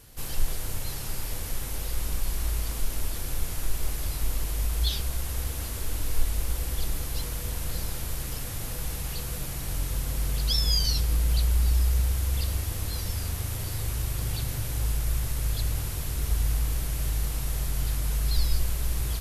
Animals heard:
Hawaii Amakihi, Hawaiian Hawk, House Finch